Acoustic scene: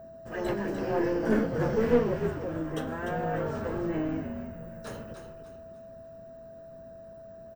elevator